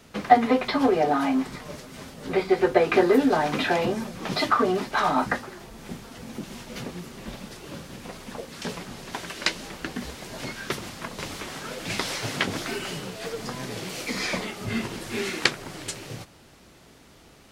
London Underground- one stop Bakerloo journey
Travelling between Piccadilly Circus and Oxford Circus on the Bakerloo line, London Underground. Some poor bloke left his gloves on the train- someone had to give him them! No I didn't miss my stop, it's just part of a longer journey to Baker St. Recorded 19th Feb 2015 with 4th-gen iPod touch. Edited with Audacity.
ambiance, ambience, announcement, arrive, bakerloo, bakerloo-line, beep, beeps, close, depart, doors, field-recording, forgot, gloves, london, london-underground, metro, open, oxford-circus, people, piccadilly-circus, station, subway, talk, train, tube, tube-station, tube-train, underground, voice